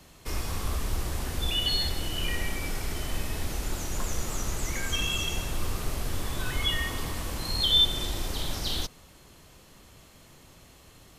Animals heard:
Black-and-white Warbler, Ovenbird, Wood Thrush